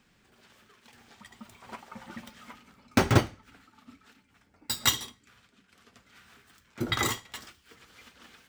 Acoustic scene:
kitchen